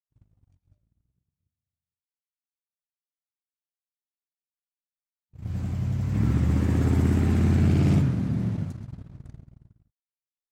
auto performance car ext big rev acceleration deceleration far drive up and stop nearby